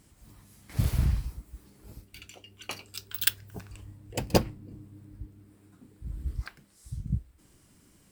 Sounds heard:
door open close, footsteps